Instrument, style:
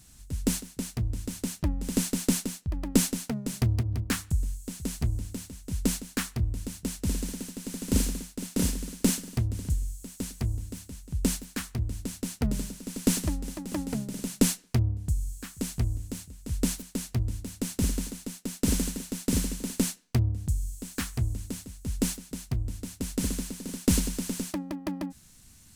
drum kit, latin